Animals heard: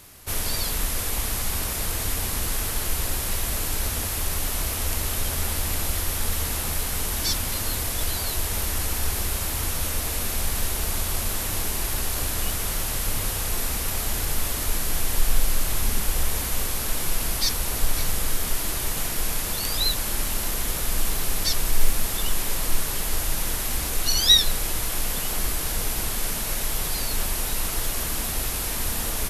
Hawaii Amakihi